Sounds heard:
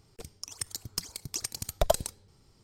scissors, domestic sounds and home sounds